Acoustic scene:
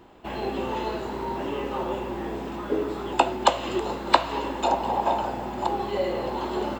cafe